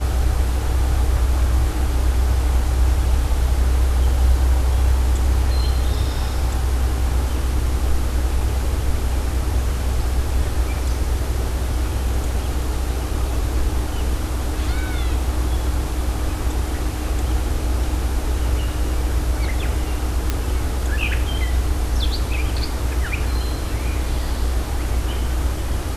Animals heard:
Eastern Towhee, Gray Catbird